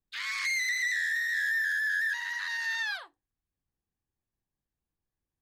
screaming woman horrorIII
Woman screaming (horror)